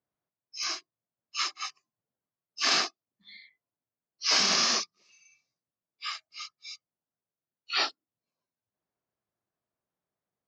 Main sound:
sniff